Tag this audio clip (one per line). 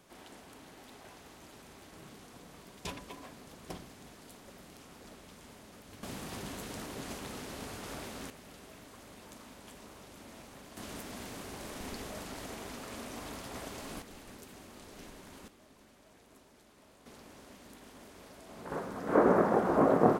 ambience
bird
rain
storm
thunder
wind